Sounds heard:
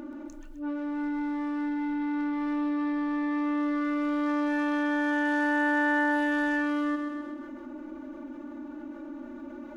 wind instrument and woodwind instrument, musical instrument, music